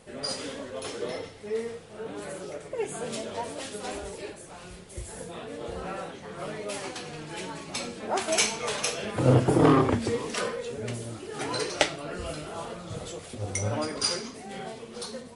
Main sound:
speech